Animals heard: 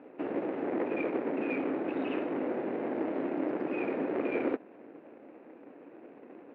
Black-throated Blue Warbler, Red-eyed Vireo, Tufted Titmouse